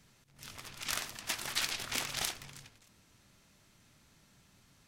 Taking a newspaper
In Tallers Building at Poblenou Campus (UPF) in the vending machine area.
campus-upf, hands, newspaper, taking, UPF-CS12